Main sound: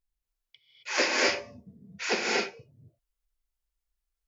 sniff